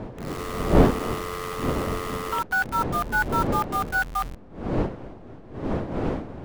Sound of phone dialing. Sound recorded with a ZOOM H4N Pro.
Son d’un téléphone lors de la numérotation. Son enregistré avec un ZOOM H4N Pro.
telephone, mobile, dialing, phone, calling, call